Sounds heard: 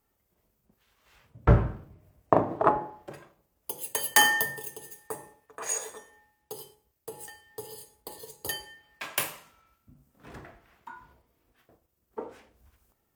cutlery dishes, wardrobe drawer open close